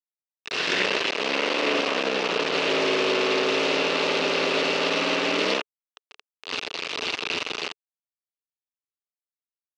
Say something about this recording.
ferrari340america2
Late 50s Ferrari 340 America being revved. 4 litre v-12 engine. At Peter Markowski's RPM Motorsports garage in Vergennes, Vermont, circa 1997. Recorded with a Sony D8 DAT and Audio-Technica ATM10 condensor mic. The first car sound I ever recorded! What a fantastic car.
america, ferrari